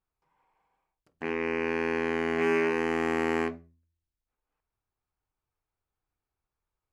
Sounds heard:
wind instrument and woodwind instrument, musical instrument, music